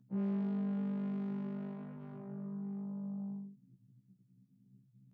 semiq bass hit
dnb, effect, dub, loop, dubstep, wobble